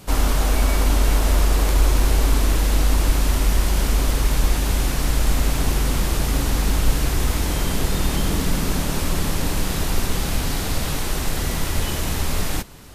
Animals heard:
Hermit Thrush